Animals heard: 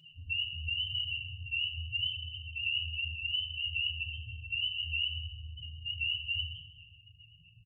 Northern Cardinal